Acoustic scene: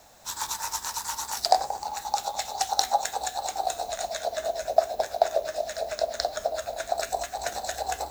restroom